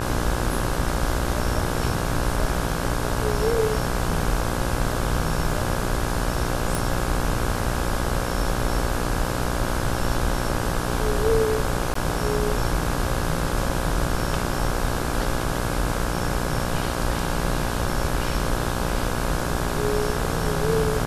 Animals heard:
White-tipped Dove